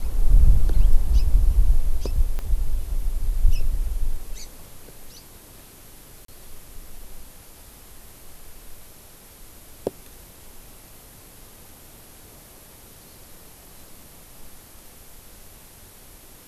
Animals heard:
Hawaii Amakihi